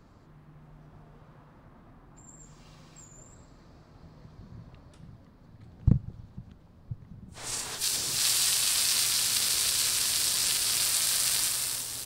Hose Sounds
I opened a water valve that squeeks a lot. The hose it fed lives inside a large open air garage and I sprayed the concrete with it. I did short bursts and also let it trickle out after i turned the hose off.
Curious what you guys do with this sound!
splash, opening-valve, spraying-water, spraying-concrete, trickling-water, faucet, valve, water, Hose, stream